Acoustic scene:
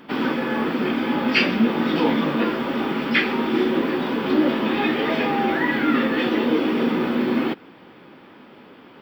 park